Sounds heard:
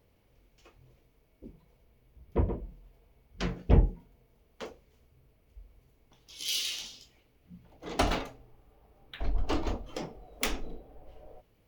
wardrobe drawer open close, window open close